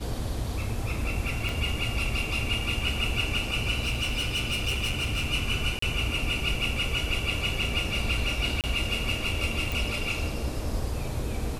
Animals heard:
Northern Flicker, unidentified bird